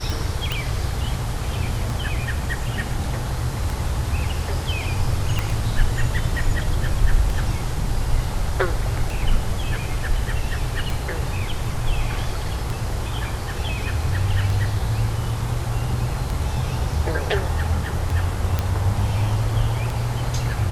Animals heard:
American Robin, Eastern Towhee, Gray Catbird